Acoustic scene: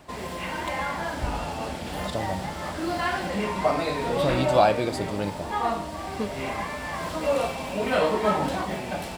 restaurant